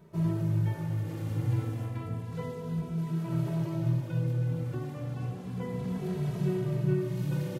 This track was created by Tiz Media as an experiment in creating music that may be used by our students for meditation.
earth, meditation, peaceful